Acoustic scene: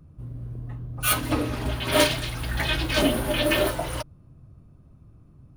restroom